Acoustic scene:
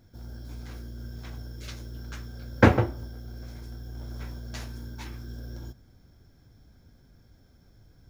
kitchen